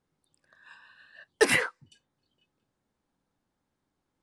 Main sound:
sneeze